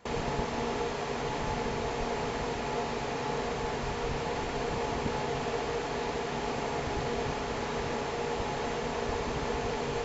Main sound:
fan